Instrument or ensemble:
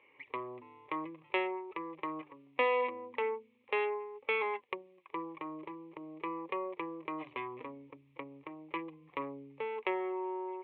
acoustic guitar